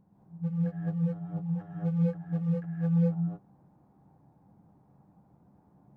This sound composed of three track. The first one is a wave with a frequency of 440 Hz whose the pitch was decreased. The second track is a pluck which was repeat and the tempo was speed up. And the third track is a click track.